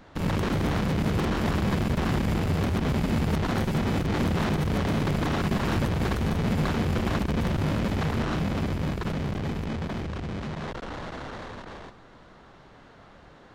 Sound of some kind of digital sonic fiery destruction. Imagin the end of the world through a nuclear explosion. Made using extreme settings on some filters. For the EarthWaterFireWind contest.
armageddon, destruction, digital, fire, nuclear